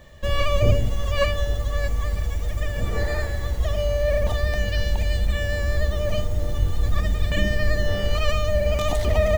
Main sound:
mosquito